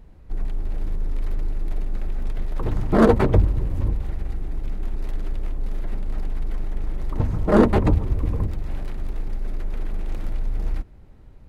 Field recording-windshield wipers on delay with rain from inside my car.
field-recording, rain, weather, windshield-wipers